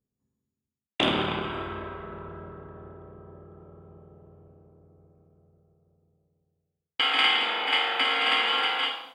sigil-mgReel-perc
"Sigil" Reel 2: Percussion
Created by Nathan Moody, formatted for use in the Make Noise soundhack Morphagene.
This is one of two Morphagene Reels made from one-of-a-kind handmade electro-acoustic instruments and found objects created by sound designer and musician Nathan Moody, an outgrowth of his 2018 album, "The Right Side of Mystery."
This reel is focused on percussive, inharmonic content from found objects and one-of-a-kind handmade instruments including metal table tops, perforated steel gongs, stretched springs, steel tubes, a drum made from packing tape, shakers made of tin cat food lids, and much more. They were struck with rubber mallets, carbon fiber rods, drumsticks, and woolen tympani mallets. They were recorded with a variety of microphones (Sennheiser MKH50, DPA 4061, Audio-Technica AT4050, Shure SM57 and Beta 52a), through AwTAC Channel Amplifier and Neve 511 preamps.